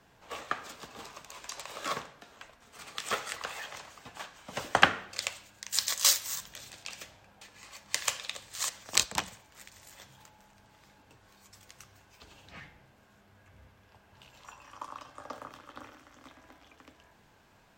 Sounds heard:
running water